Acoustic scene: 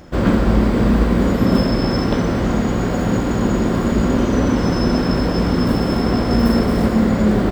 residential area